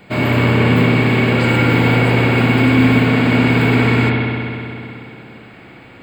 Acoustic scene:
subway